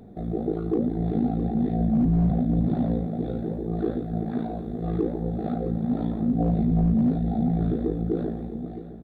drone waterpiperidoo
could have been a didgeridoo recorded through waterpipe if it wasn't synthesized somehow.